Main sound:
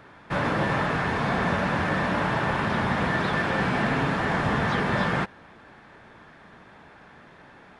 vacuum cleaner